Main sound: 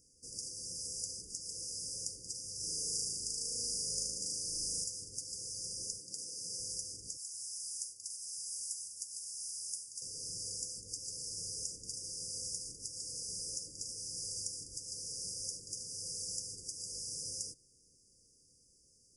sewing machine